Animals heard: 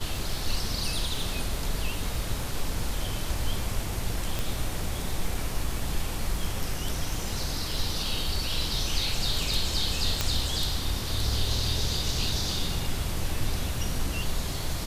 Black-throated Blue Warbler, Mourning Warbler, Ovenbird, Red-eyed Vireo, Scarlet Tanager